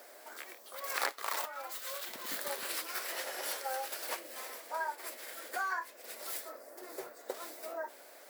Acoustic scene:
kitchen